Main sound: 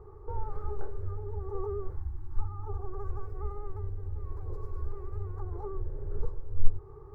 mosquito